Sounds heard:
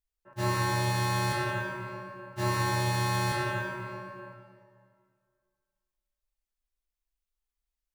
alarm